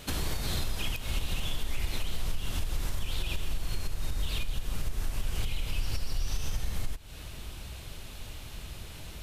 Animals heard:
Black-capped Chickadee, Black-throated Blue Warbler, Red-eyed Vireo